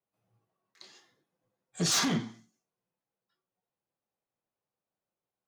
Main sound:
sneeze